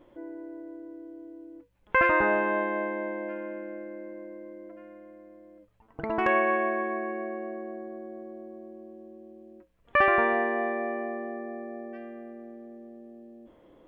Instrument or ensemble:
electric guitar